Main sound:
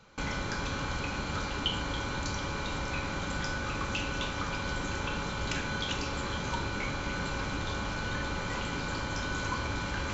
pump